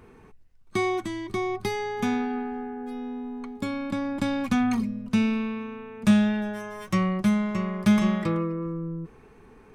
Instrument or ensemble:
acoustic guitar